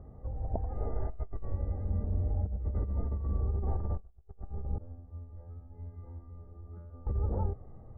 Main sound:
mosquito